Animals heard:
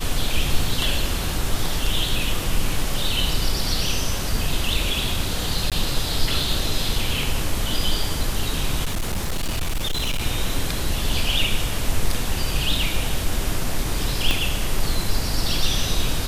Black-throated Blue Warbler, Eastern Wood pewee, Ovenbird, Red-eyed Vireo